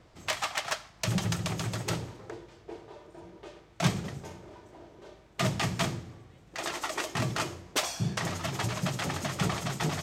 batucada carnival Berlin
Samba batucada at the Berlin Carnival of Cultures (Karneval der Kulturen). Zoom H2